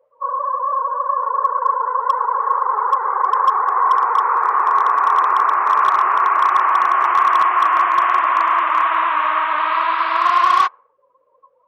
syn whoosh abrupt end 03
A buildup Whoosh!